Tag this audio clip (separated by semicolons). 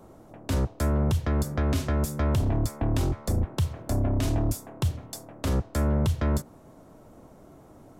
Ableton-Bass; Bass-Loop; Beat; Fender-PBass; Funk-Bass; Groove; Jazz-Bass; Logic-Loop; Loop-Bass; Synth-Bass